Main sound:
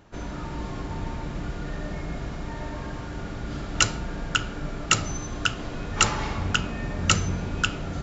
valve